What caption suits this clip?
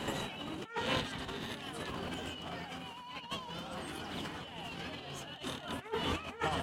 Playground Milton Park 3
Recording of loads of children and adults on a a playground.
Location: Milton Park, Cambridge, UK
Equipment used: Zoom H4 recorder
Date: 24/09/15
adults, children, kids, play, playground, talking